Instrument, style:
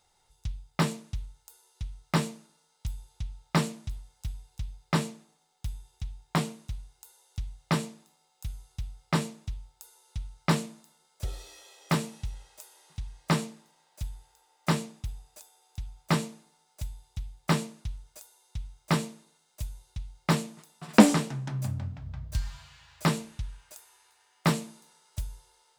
drum kit, rock